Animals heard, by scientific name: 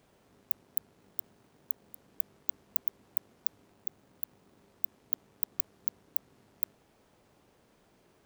Cyrtaspis scutata